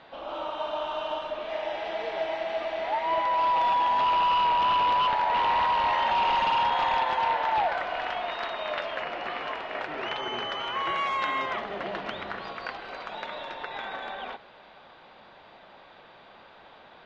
The crowd at Dodger stadium singing the traditional song "Take me Out to the Ball Game" with some hometown spirit.
crowd, sports, applause